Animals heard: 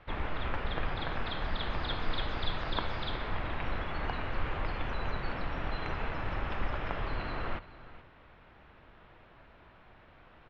Ovenbird, Winter Wren